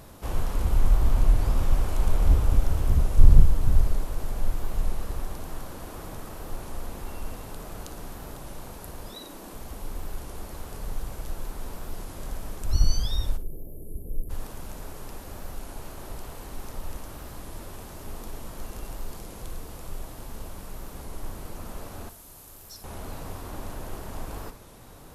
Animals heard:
Hawaii Amakihi